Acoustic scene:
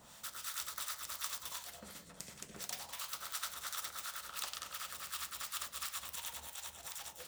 restroom